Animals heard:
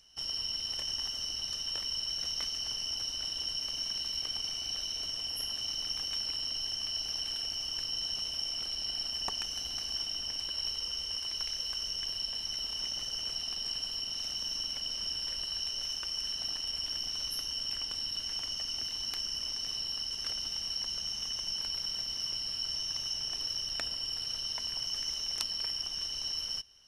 White-eared Ground-Sparrow